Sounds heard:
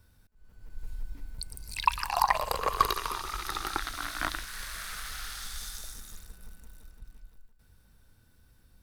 liquid